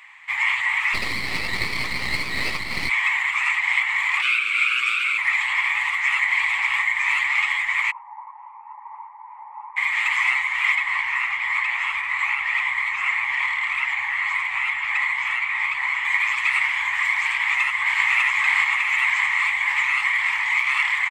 Frogs at night croaking in marsh. Recorded in Vernon BC 5/4/17 on a Zoom H6.